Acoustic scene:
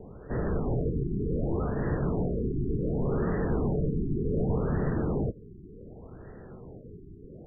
subway